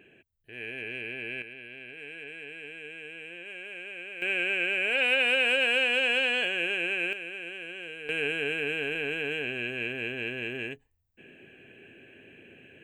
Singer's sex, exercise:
male, arpeggios